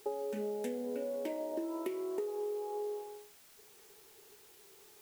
This is the sound of a Shaktipan recorded in Biella-Italy.
It was tested just after tuning this beautiful piece of art.
Shell Material used is Nitrated Steel.
Duration of Making: 98 Days
Maker: Andrea Tonella aka. Shaktipan.